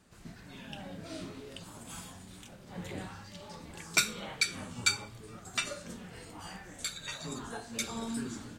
UK Cafe Restaurant - medium to busy - chatter cutlery crockery
Medium to busy cafe/restaurant in the UK with chatter, cutlery and crockery sounds.
Atmos, Atmosphere, British, Busy, Cafe, Chatter, Crockery, Cutlery, England, Interior, Medium, Murmur, Restaurant, Speaking, UK, Voices